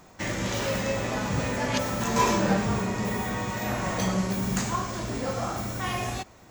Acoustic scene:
cafe